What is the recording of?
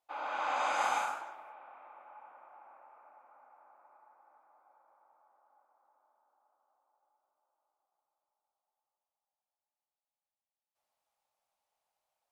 Otherworldly sound of male breathing. Close and walk-through stereo panorama. My voice was recorded, then processed with noise reduction. The processing includes equalization(remove voice resonances) and impulse reverb (including reverse) with filtering. Enjoy it. If it does not bother you, share links to your work where this sound was used.
Note: audio quality is always better when downloaded.